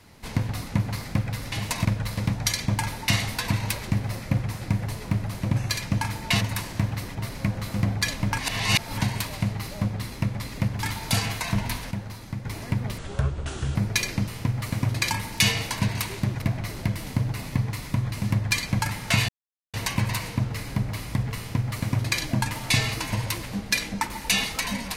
Street drummer recorded in Cologne
town, koln, soundscape, people, atmosphere, general-noise, field-recording, ambient, ambiance, noise, city, ambience, street, traffic, drummer, cologne